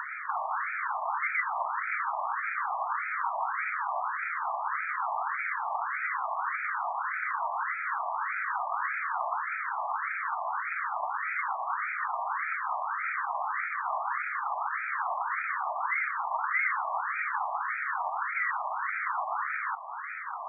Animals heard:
African Bare-eyed Thrush, African Emerald Cuckoo, Little Swift